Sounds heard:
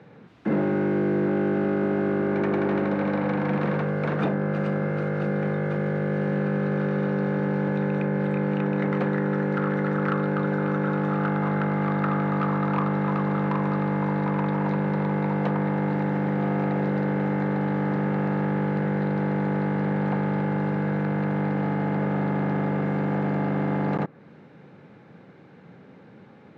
coffee machine